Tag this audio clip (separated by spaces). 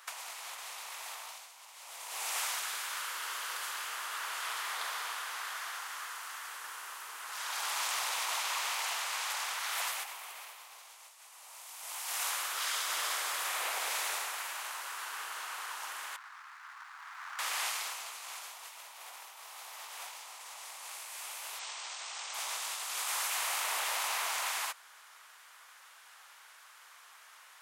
nature mask-noise noise meditation relaxing relaxation tinnitus-management water white-noise meditative ringing-in-ears beach insomnia sleep-inducement